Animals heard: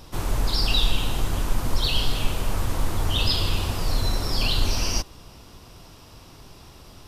Black-throated Blue Warbler, Black-throated Green Warbler, Red-eyed Vireo